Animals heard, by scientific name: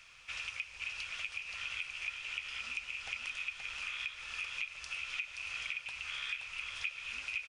Leptodactylus latrans, Scinax perereca, Sphaenorhynchus surdus